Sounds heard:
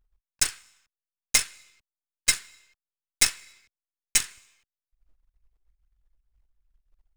clock, mechanisms